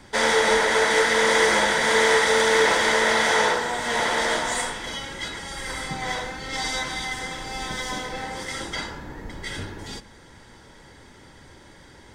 This was captured in our backyard. Cutted from longer recording that I recorded. Don't know where the sound come from. Recorded with Zoom h1n.